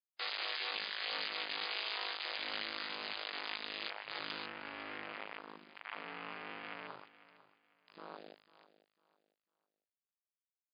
G#2 Power Chord Open